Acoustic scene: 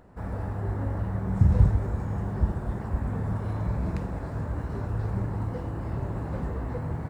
residential area